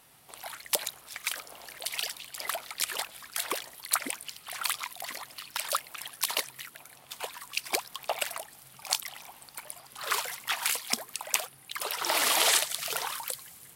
footsteps in the water
slush, splash, fluid, rain, wet, river, mud, drip, mush, liquid, flow, sludge, walking, walk, puddle, water, footsteps, dripping